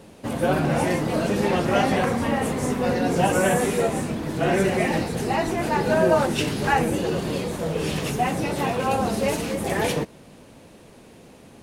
banda de pueblo. band of a town.
banda, fiesta, cohetes, party, band, town